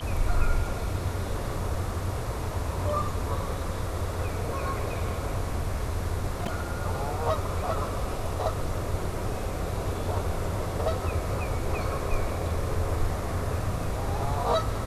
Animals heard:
Canada Goose, Tufted Titmouse